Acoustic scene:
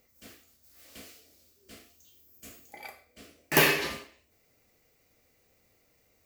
restroom